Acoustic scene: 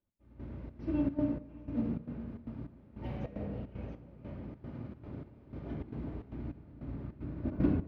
subway